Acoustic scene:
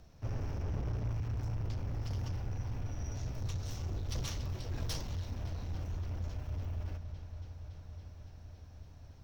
bus